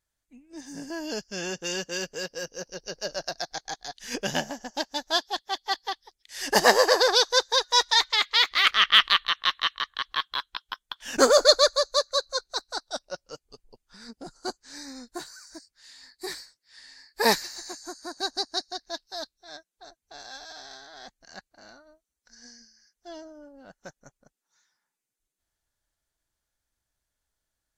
Evil Laugh 7
demented, maniacal, halloween, cackle, laugh, evil